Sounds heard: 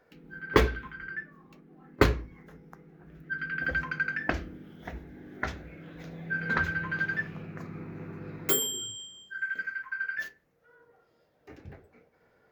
footsteps, microwave, phone ringing, wardrobe drawer open close